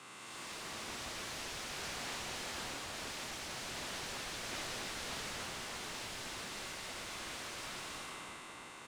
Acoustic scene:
kitchen